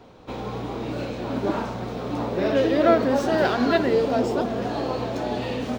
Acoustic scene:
crowded indoor